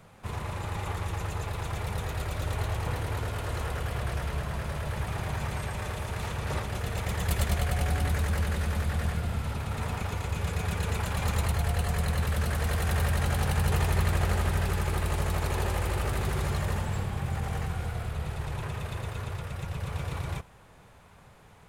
Construction Bulldozer Diesel
Bulldozer recorded with a Zoom H4N internal Microphones plus Sanken CS-3
Bulldozer, Construction, Diesel, Engine